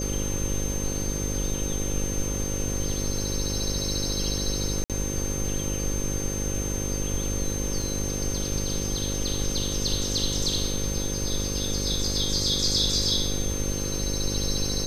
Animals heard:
Black-throated Blue Warbler, Eastern Wood pewee, Ovenbird, Pine Warbler, Red-eyed Vireo